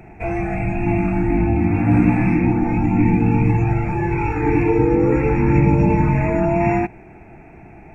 Stereo Ambiance Wave
Alien, Ambient, Audio, Background, Dub, Dubstep, Effect, Electronic, Funny, Noise, sci-fi, Sound, Spooky, Strange, Synth, Weird